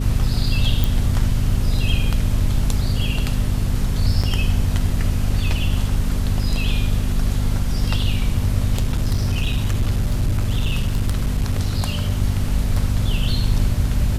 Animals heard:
Red-eyed Vireo